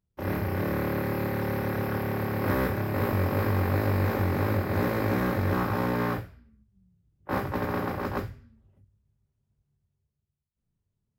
iPhone 12 recording (stereo sound extracted from video) of somebody using a drill on the other side of a not very thick wall.